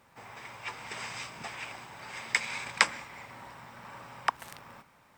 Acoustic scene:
elevator